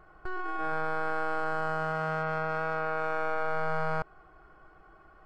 Canada Goose Expanded 1
A time expanded goose, sounds a little like a stringed instrument or some type of horn - weird!
canada-goose, time-expansion, bird